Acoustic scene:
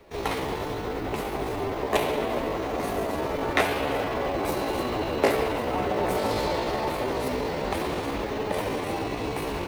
subway station